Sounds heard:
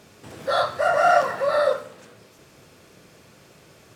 chicken and rooster, fowl, livestock and farm animals and working animals, animal